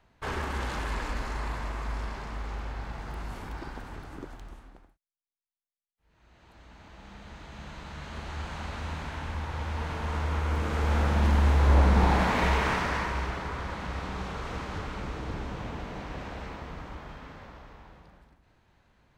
Car Passby's on wet road.
Recorded with Sound Devices 722 and Sennheiser MKH20/30 in MS.
Converted to XY.